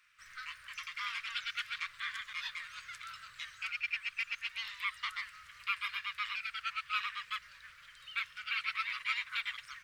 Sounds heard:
bird, fowl, wild animals, animal, livestock and farm animals and working animals